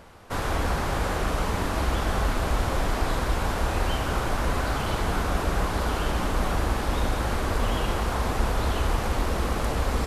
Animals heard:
Red-eyed Vireo